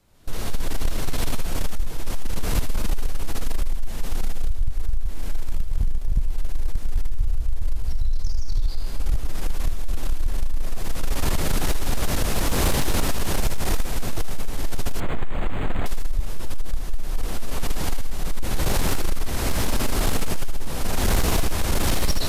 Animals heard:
Canada Warbler